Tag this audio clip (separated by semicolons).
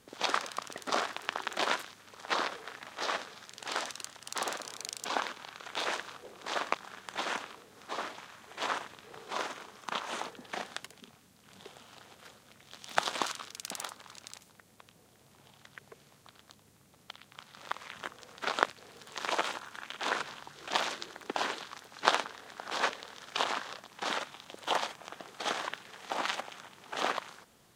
High-Desert; Crunch; Walking; Crunching; Arizona; Footsteps; Solitude